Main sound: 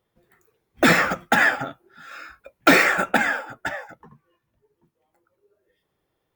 cough